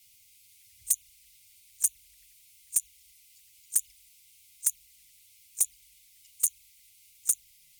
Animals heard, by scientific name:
Eupholidoptera schmidti